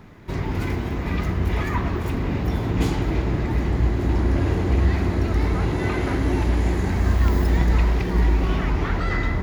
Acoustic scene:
residential area